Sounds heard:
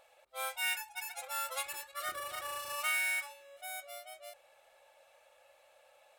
harmonica, musical instrument, music